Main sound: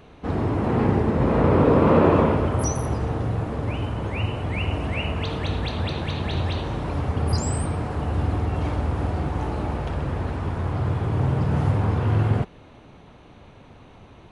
train